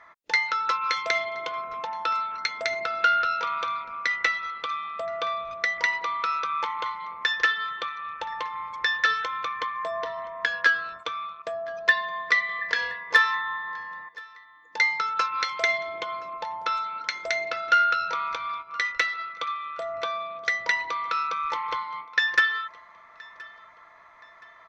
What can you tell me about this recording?
An old music box playing 3 times.
Antique, Bell, Bells, Box, Dial, Music, Ring